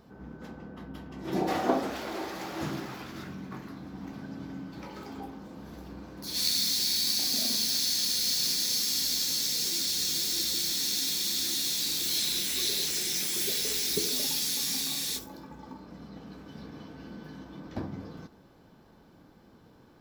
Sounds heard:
running water, toilet flushing, wardrobe drawer open close